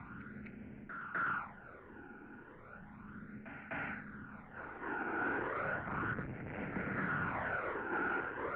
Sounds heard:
light switch